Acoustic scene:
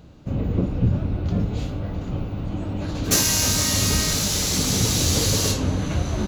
bus